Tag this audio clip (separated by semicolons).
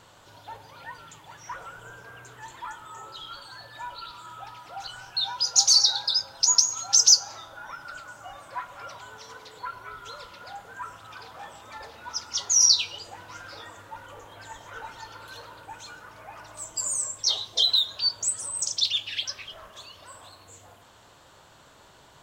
rural; barkings; nature; countryside; ambiance; field-recording; village; farm; autumn; birds